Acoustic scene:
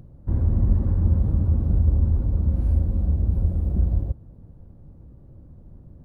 car